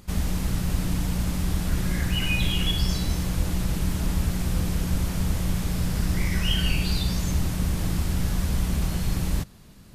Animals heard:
Black-throated Green Warbler, Swainson's Thrush